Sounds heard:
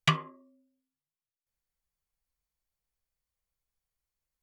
snare drum, drum, percussion, musical instrument, music